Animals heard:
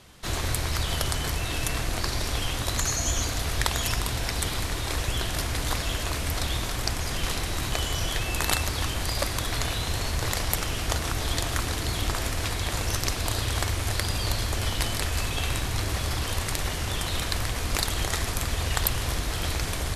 Black-capped Chickadee, Eastern Wood-Pewee, Red-eyed Vireo